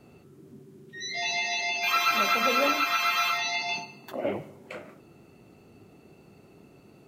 20060910.phone.ring
a telephone rings, is picked up, and a female voice says hello in Spanish. Soundman OKM>Sony MD>iRiver H120
phone, ring, pickup